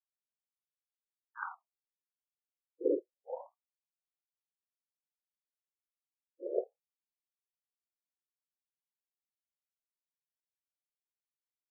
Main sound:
sniff